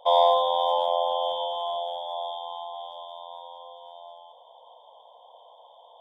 Voice sound, created on computer.
electronic, sample, synth, voice